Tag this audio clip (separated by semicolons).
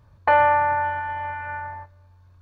d4; normal; note; piano; short